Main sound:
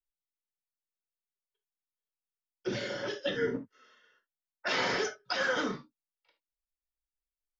cough